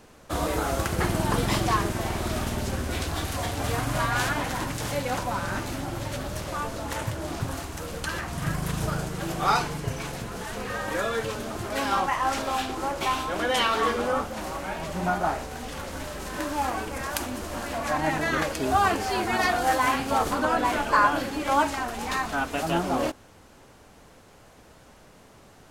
Thailand Bangkok market int covered food busy activity2 plastic bags, wet steps, voices +passing motorcycles
activity, Bangkok, busy, covered, field-recording, food, int, market, Thailand, wet